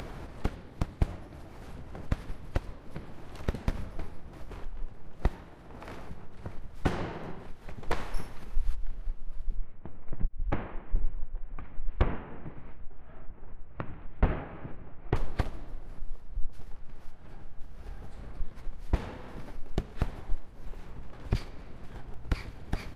CLARKS Punch Hits body blows around the room
natural sounding bassy body blows and falls.
hit, impact, punch, thud